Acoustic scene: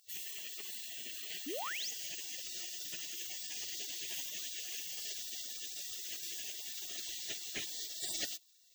park